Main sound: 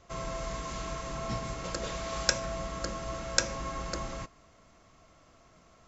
valve